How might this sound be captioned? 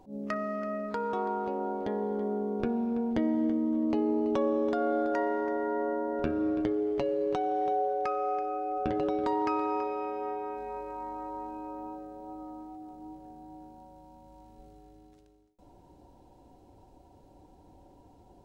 guitar.clean.harmonics.01
natural harmonics played with Ibanez electric guitar, processed through Korg AX30G multieffect